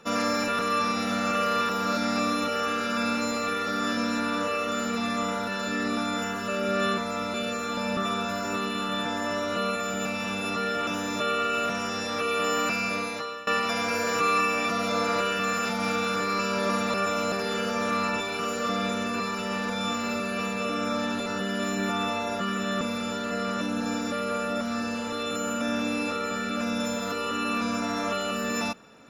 1.This sample is part of the "Padrones" sample pack. 2 minutes of pure ambient droning soundscape. Beautiful atmosphere.